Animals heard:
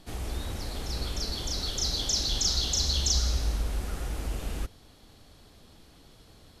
American Crow, Eastern Wood-Pewee, Ovenbird